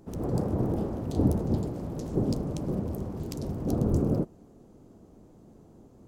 Thunder at Deer Grove Forest Preserve (03-08-2009) REAR
REAR L+R CHANNELS. A passing thunderstorm and dripping rain recorded on March 8th, 2009 at Deer Grove Forest Preserve near Palatine, Illinois. The recording is slightly edited to prevent it from being too long. The recorder was placed under a picnic area roof, so the water is dripping from that. I think you can almost hear the storm passing from approximately right to left. Recorded using a (slightly wet) Zoom H2 in 4 channel surround mode. Please see also the FRONT L+R channels of this 4 channel recording.
rain, dripping, birds, surround, outdoors, plane, thunder, field-recording, traffic